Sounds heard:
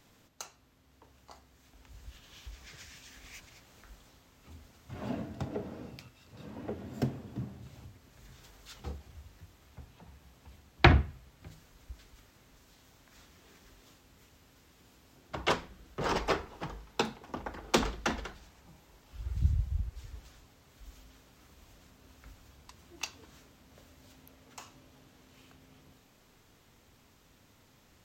light switch, wardrobe drawer open close, window open close